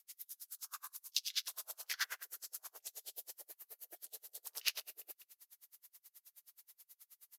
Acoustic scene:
restroom